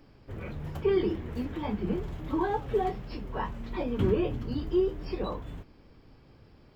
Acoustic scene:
bus